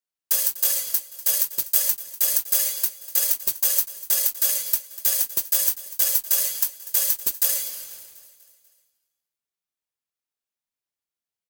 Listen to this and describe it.
High hat loop in 3/4
hats, percussion, high, drums